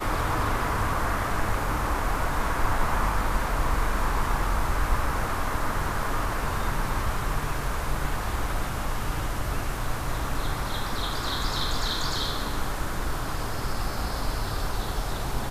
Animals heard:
Ovenbird, Pine Warbler